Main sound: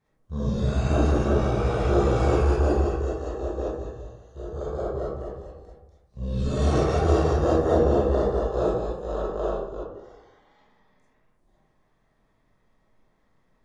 laughter